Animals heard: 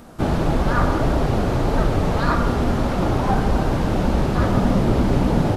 Canada Goose